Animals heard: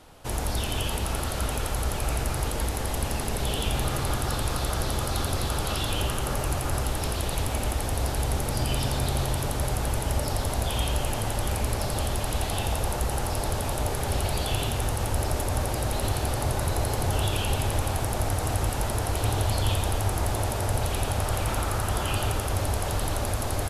Ovenbird, Red-eyed Vireo